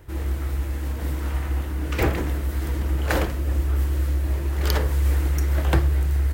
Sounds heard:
window open close